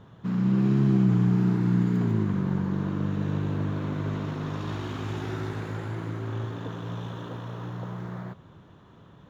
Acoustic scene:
street